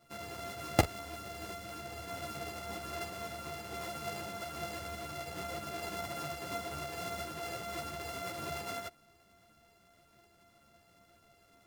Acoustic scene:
restroom